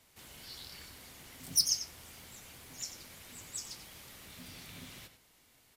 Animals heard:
Speckled Mousebird